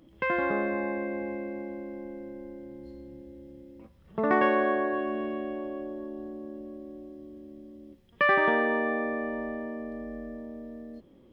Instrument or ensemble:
electric guitar